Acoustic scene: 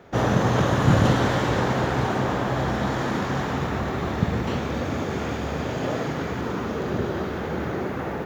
street